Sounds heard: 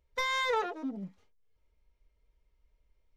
wind instrument and woodwind instrument, musical instrument, music